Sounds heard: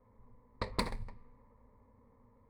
slam, door, domestic sounds and home sounds